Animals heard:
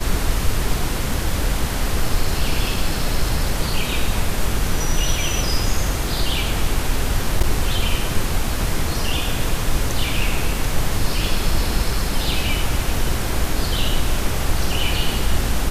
Black-throated Green Warbler, Pine Warbler, Red-eyed Vireo